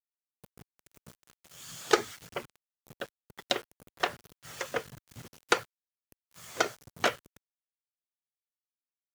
This is the sound of a person moving back and forth while sitting on an old dining room chair.